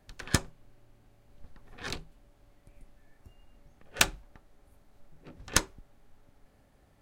A small interior door being locked and unlocked.